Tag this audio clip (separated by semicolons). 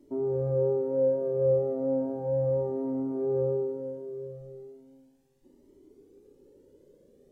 texture; soundscape; pads